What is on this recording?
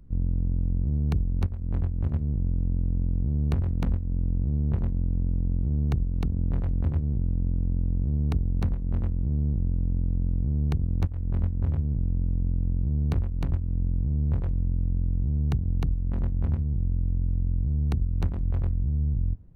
Robot marche 20
Marching robots, they weren't that terrible, but I still snuck out to the cave. Op-z experiments
android, automation, command, conveyor, cyborg, droid, electronic, interface, machine, Marche, music, opz, robot, robotic, spaceship, transporter